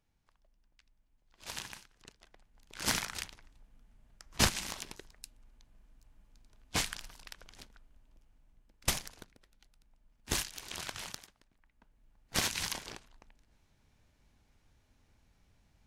Zombie Flesh Bites
Possibly used for zombies tearing at someones flesh, or someone breaking a bone. Done with a bag on skittles and a Blue Yetti
attack, bleeding, eating, flesh, rip, wound, zombie